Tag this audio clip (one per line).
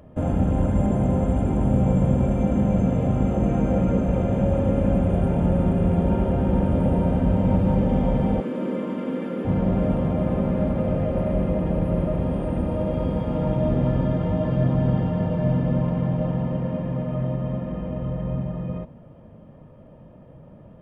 divine
smooth
dreamy
evolving
pad
artificial
soundscape
ambient
drone